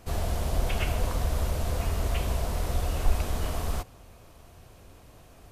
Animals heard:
Common Grackle